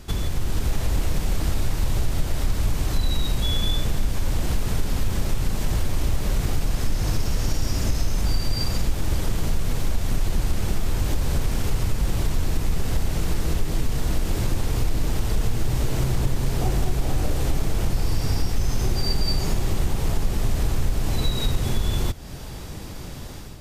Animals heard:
Black-capped Chickadee, Black-throated Green Warbler, Northern Parula